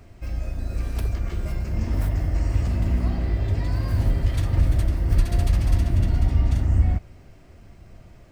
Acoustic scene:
car